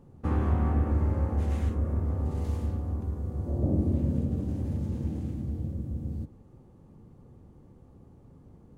duble stab
2 BIG ONES 2 track recording of an old bare piano soundboard manipulated in various ways. Recordings made with 2 mxl 990 mics, one close to the strings and another about 8 feet back. These are stereo recordings but one channel is the near mic and the other is the far mic so some phase and panning adjustment may be necessary to get the best results. An RME Fireface was fed from the direct outs of a DNR recording console.
acoustic, effect, fx, horror, industrial, percussion, piano, sound, soundboard, sound-effect